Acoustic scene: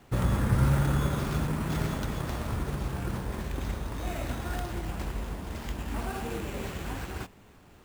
residential area